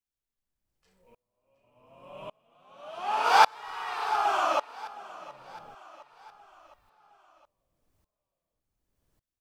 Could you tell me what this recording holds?
Men screaming
Recorded with a Zoom H2 in an auditorium with low reverberation.
A class of approx. 30 - 40 young men using their voice. Starting softly then slowly gaining power and after the climax decreasing their volume again.
screaming, group, voice, men